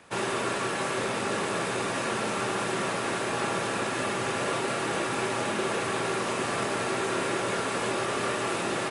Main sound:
washing machine